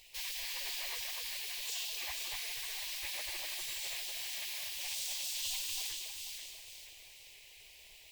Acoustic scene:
elevator